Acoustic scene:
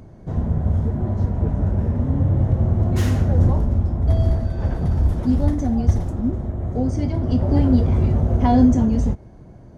bus